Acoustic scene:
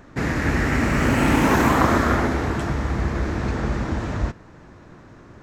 street